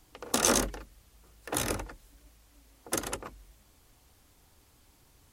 Air Temperature Knob, A
Raw audio of a circular car air conditioning knob being turned from hot to cold and vice versa multiple times.
An example of how you might credit is by putting this in the description/credits:
Air, Car, Cars, Cold, Conditioning, Hot, Knob, Slider, Vehicle